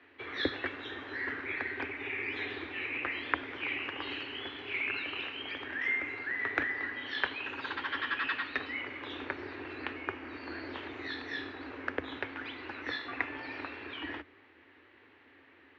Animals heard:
Chinese Hwamei, Omao